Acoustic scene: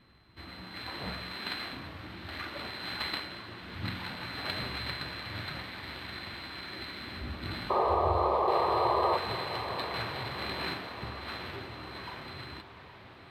restroom